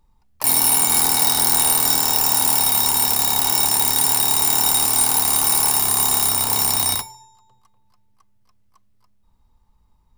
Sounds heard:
alarm